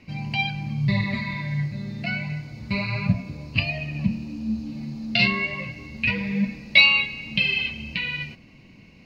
Alex Eliot plays guitar through the amp into the microphone.